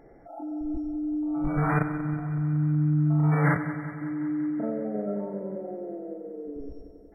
cd load minisamp
sound of a CD drive loading a CD / reading the header. background fuzz filtered, stereo delay added.
experimental, industrial, lo-fi, machines, sci-fi